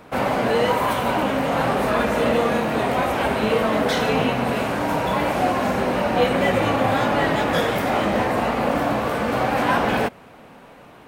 Food court, mall, plaza del sol